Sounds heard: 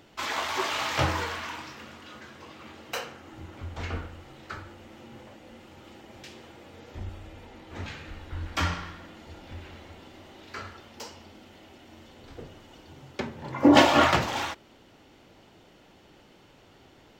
door open close, light switch, toilet flushing